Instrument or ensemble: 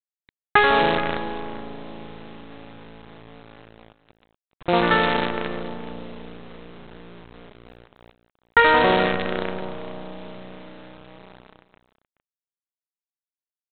electric guitar